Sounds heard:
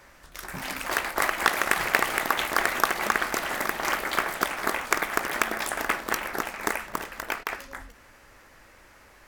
applause, human group actions